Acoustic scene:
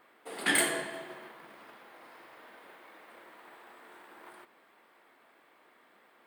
elevator